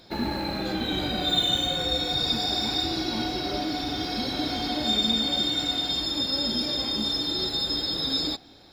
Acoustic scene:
subway station